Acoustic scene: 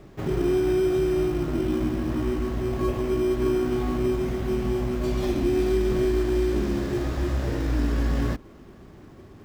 cafe